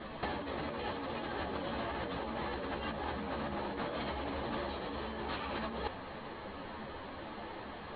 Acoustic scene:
restaurant